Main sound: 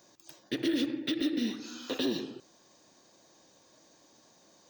throat clearing